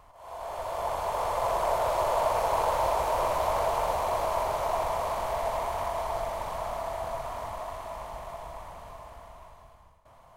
Gust of Wind 5
Processed wind noise.
I slowed it down in Audacity.